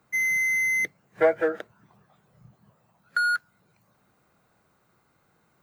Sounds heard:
alarm